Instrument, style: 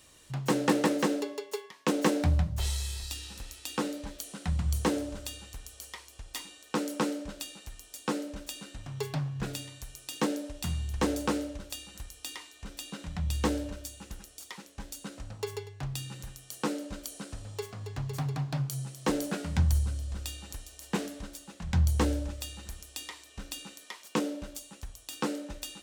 drum kit, latin